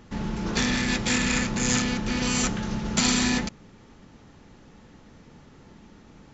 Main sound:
slide rail